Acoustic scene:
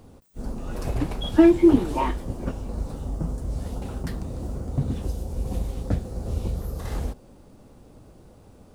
bus